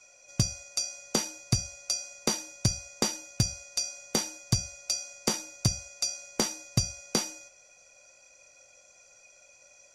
A drum pattern in 11/8 time. Decided to make an entire pack up.
08, 11, 11-08, 11-8, 8, drum, full, kit, pattern